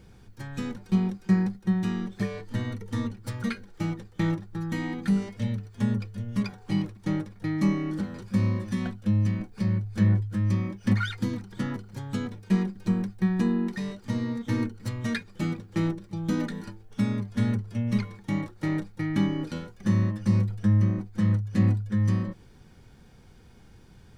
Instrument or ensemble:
acoustic guitar